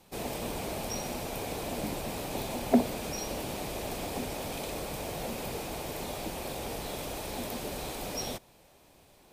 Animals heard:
Cinnamon-chested Bee-eater